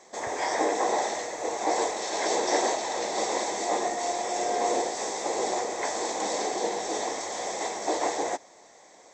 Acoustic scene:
subway